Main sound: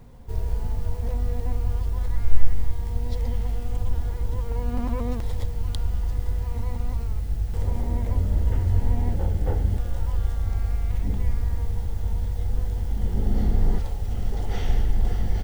mosquito